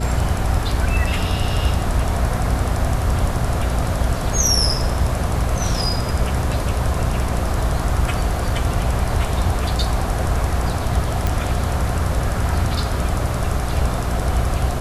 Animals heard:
Red-winged Blackbird